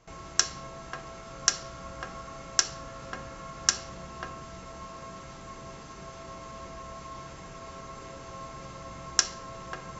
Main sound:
valve